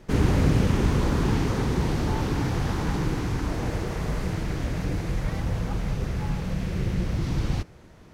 SoundField Ocean Take 1 Harpex Stereo 161205
General beach ambience with waves on sand, no human noise, stereo - recorded on 5 Dec 2016 at 1000 Steps Beach, CA, USA. - Recorded using this microphone & recorder: Soundfield ST350, Zoom F8 recorder; Format conversion and light editing done in ProTools.
beach, water, field-recording, waves, ocean